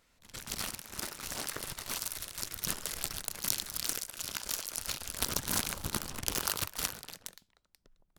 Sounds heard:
crackle